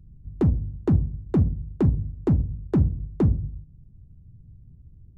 synth kick boom dof
electronic, kick